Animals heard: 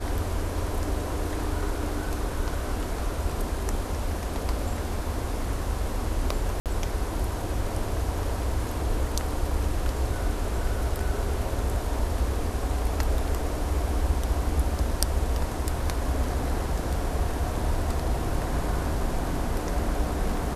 American Crow